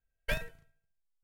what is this
STAB 001 mastered 16 bit
A short sound that could be coming form a cartoon. Created with Metaphysical Function from Native
Instruments. Further edited using Cubase SX and mastered using Wavelab.